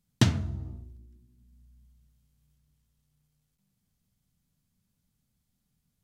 Low Tom Of God Wet 015
drum, drumset, kit, low, pack, realistic, set, tom